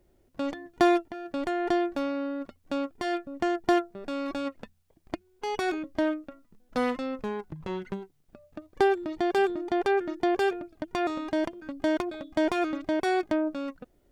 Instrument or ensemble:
acoustic guitar